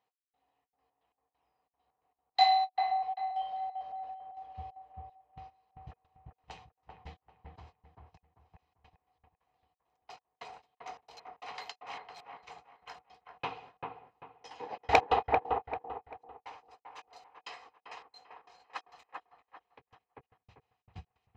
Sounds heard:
bell ringing, door open close, footsteps, keychain